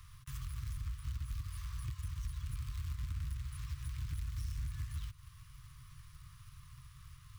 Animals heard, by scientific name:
Velarifictorus micado